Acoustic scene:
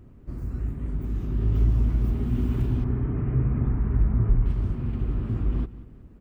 car